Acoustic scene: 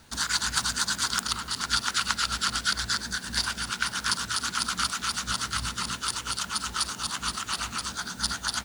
restroom